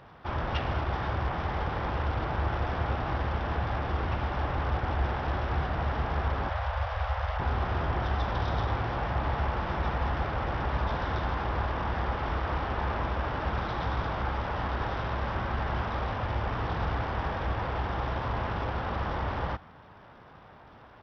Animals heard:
American Goldfinch, Common Grackle